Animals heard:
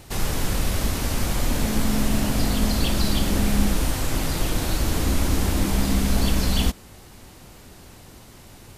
Ovenbird